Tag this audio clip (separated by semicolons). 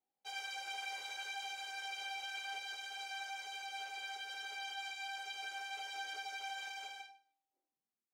single-note; multisample; strings; fsharp5